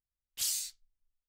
Bicycle Pump - Plastic - Fast Release 13
A bicycle pump recorded with a Zoom H6 and a Beyerdynamic MC740.
Gas, Pressure, Pump, Valve